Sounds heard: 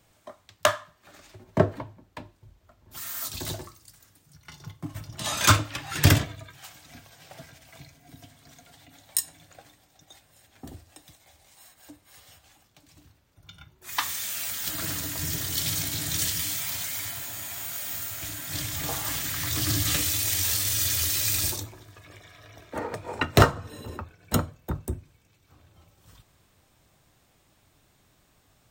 cutlery dishes, running water